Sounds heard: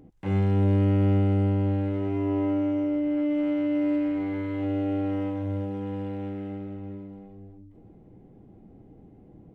bowed string instrument, musical instrument, music